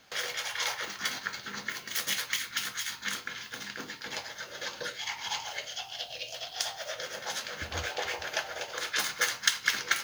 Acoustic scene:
restroom